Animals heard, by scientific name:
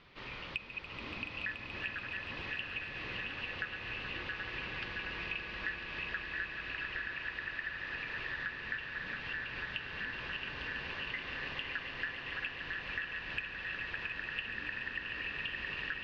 Boana bischoffi, Leptodactylus latrans, Sphaenorhynchus surdus